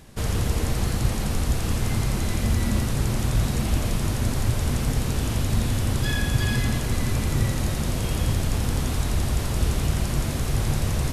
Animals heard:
Blue Jay